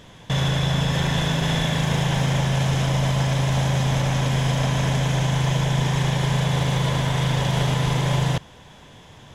motorcycle dirt bike motocross onboard riding medium speed stereo